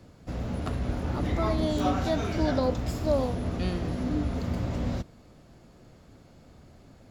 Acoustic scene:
restaurant